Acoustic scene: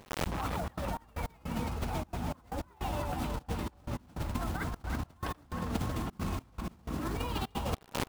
park